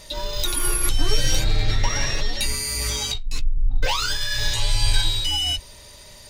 Robotic Repair
An attempt at creating an android robot being repaired. Although, it does sound like it could be an angry printer just as well..
The basic method is fairly minimal. Just a saw and square wave being ring modulated in real-time.
alien, android, artificial, computer, film, futuristic, games, machine, mechanics, repair, robotic, Sci-fi, technology